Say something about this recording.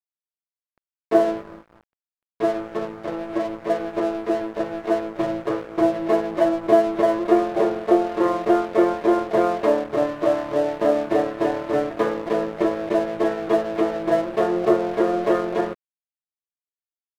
Dramyin Drive
The Dramyin is a classical Tibetan Instrument. This is small Dramyin Sequence written by me.
Classical, Acoustic, Dramyin